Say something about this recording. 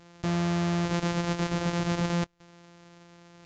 sample of gameboy with 32mb card and i kimu software
boy, game, layer